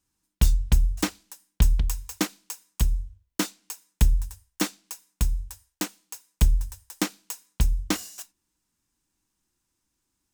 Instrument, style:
drum kit, rock